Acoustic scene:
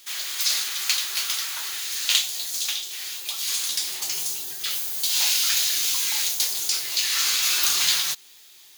restroom